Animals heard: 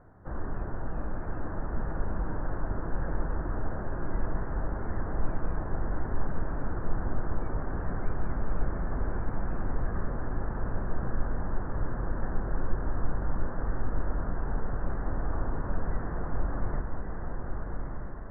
Black-and-white Warbler, Ovenbird, Red-eyed Vireo, Rose-breasted Grosbeak, Veery